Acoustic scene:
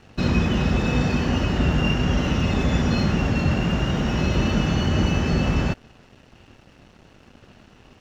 subway